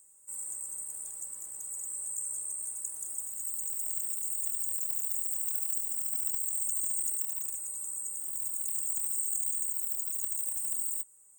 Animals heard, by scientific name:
Conocephalus fuscus